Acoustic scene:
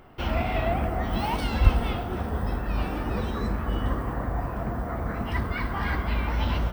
park